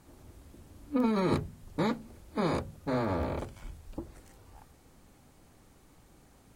durys geros42
wooden door squeaks